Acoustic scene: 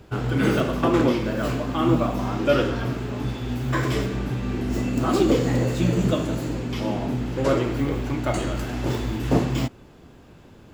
cafe